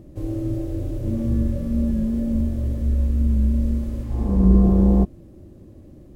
horror ambiance
guitar and piano armonics with echo and flanger effects